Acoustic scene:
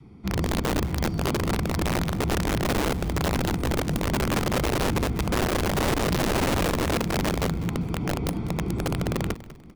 subway